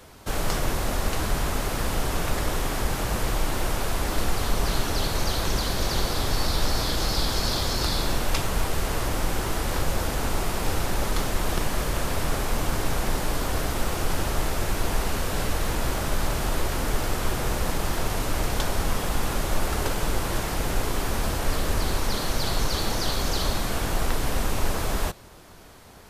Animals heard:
Ovenbird